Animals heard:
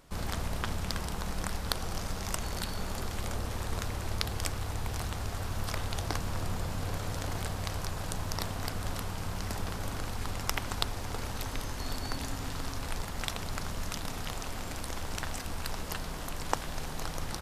Black-throated Green Warbler